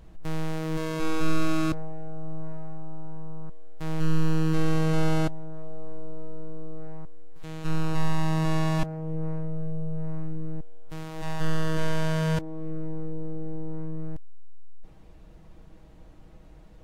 gross glitch
A glitch sound effect made by running random audio through the Gross Beat plugin in FL studio, configured to rewind and fast forward extremely fast and repeatedly.
broken, effect, error, feedback, flstudio, glitch, grossbeat